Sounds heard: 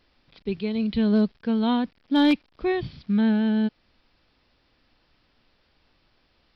singing, human voice